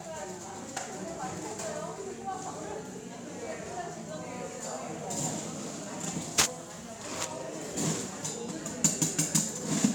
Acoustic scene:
cafe